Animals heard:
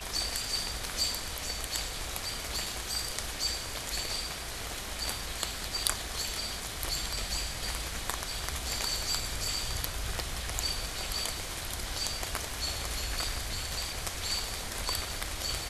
American Robin